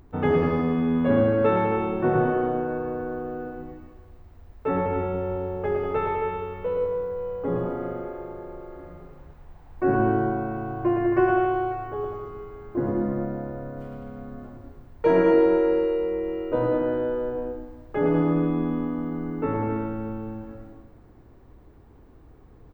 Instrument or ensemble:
solo piano